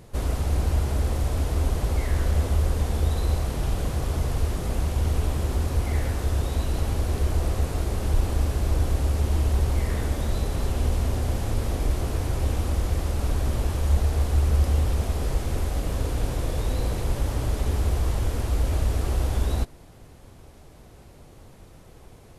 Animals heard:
Eastern Wood-Pewee, Veery